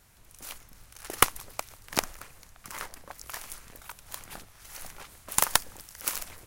Raw audio of footsteps in twigs, bracken and other dry foliage when straying off of a footpath. The recorder was pointed at my feet, about 1 meter away.
An example of how you might credit is by putting this in the description/credits:
The sound was recorded using a "Zoom H6 (MS) recorder" on 16th February 2018.